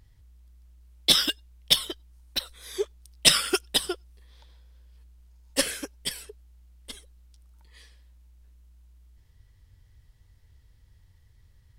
Recorded myself coughing while sick.